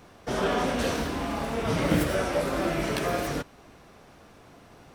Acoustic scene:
cafe